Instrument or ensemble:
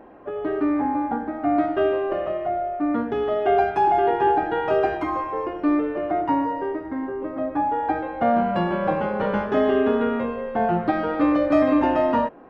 solo piano